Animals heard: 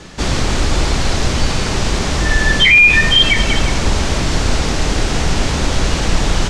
Hermit Thrush